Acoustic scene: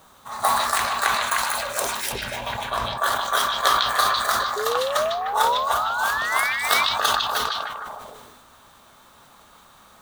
restroom